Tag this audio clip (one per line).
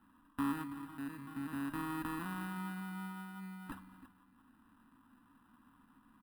electric-guitar
musical-instruments